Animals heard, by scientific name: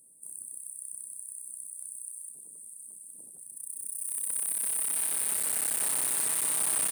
Tettigonia caudata